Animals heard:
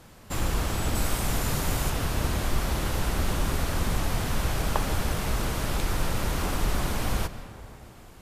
Golden-crowned Kinglet